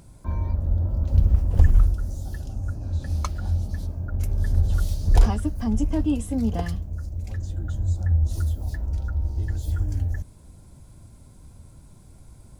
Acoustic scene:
car